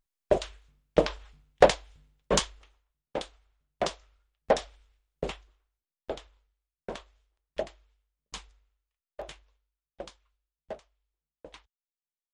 footsteps (Streety NR)
A cleaned version of Streety's Footstep file.I did not use the normal NR application (since that sometimes leaves a nasty phasing sound). I wanted to leave the footsteps as clean as possible, so I first put it through a NOISE GATE. Since the gate left a little hummy tail on the end of each step - I just selected the last part of each step and applied an aggressive -46db notch with a Paragraphic EQ between 125Hz and 250Hz. I wouldn't want to use that on the whole sound... just on the last bit of each one.I think it took care of most of it.SoundForge8
environmental-sounds-research, hard-surface